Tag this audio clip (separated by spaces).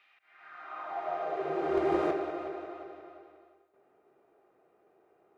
wavosaur trance rave reaper effect electronic made project uplift sound used club recorded reverb delay ping-pong house pan panning dance ahhhhhhh my synth1